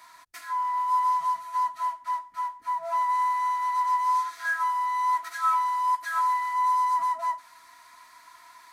Kaval Play 02
Recording of an improvised play with Macedonian Kaval
Acoustic, Macedonian